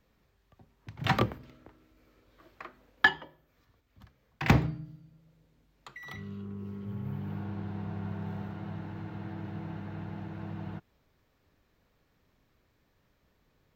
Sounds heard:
cutlery dishes, microwave